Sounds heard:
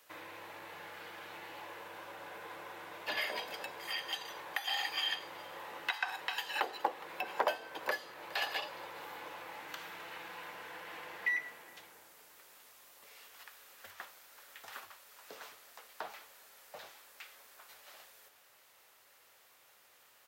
cutlery dishes, footsteps, microwave